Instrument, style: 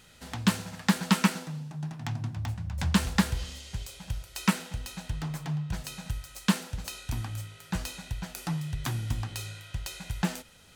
drum kit, latin